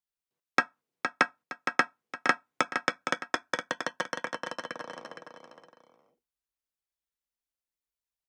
Bouncing Golf Ball
This is a close up recording of a golf ball being dropped on a thick marble table.